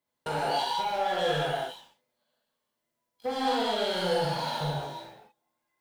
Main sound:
sigh